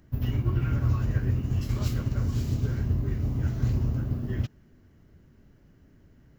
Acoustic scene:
bus